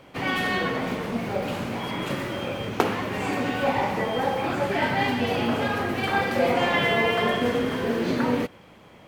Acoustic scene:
subway station